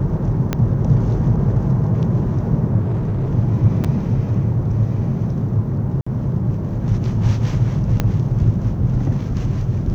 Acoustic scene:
car